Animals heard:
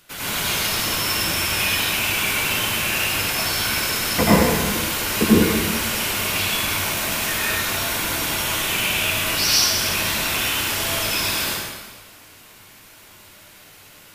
African Paradise-Flycatcher